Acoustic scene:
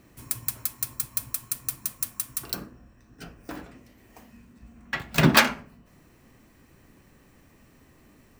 kitchen